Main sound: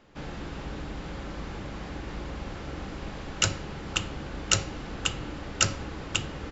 valve